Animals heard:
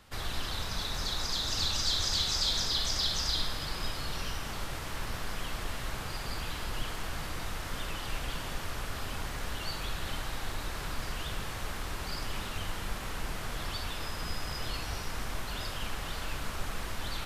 Black-throated Green Warbler, Ovenbird, Red-eyed Vireo